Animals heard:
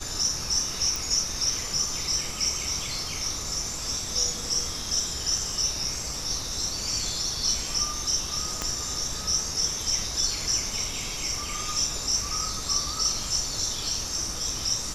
Chestnut-winged Foliage-gleaner, Undulated Tinamou, White-winged Becard